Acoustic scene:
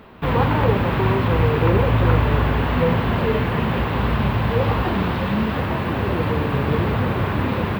residential area